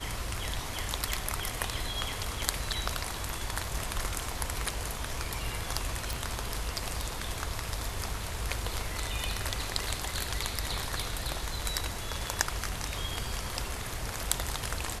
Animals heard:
Black-capped Chickadee, Northern Cardinal, Wood Thrush